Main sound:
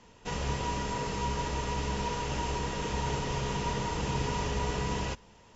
fan